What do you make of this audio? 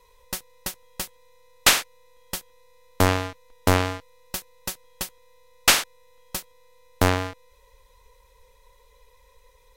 This came from the cheapest looking keyboard I've ever seen, yet it had really good features for sampling, plus a mike in that makes for some really, really, really cool distortion.
90, 90bpm, ballad, beat, cheap, drums, electronic, keyboard, loop, machine, slow, toy